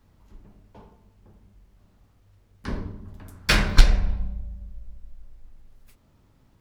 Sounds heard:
slam, door, domestic sounds and home sounds